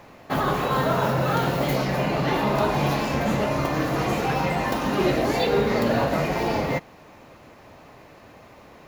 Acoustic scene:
crowded indoor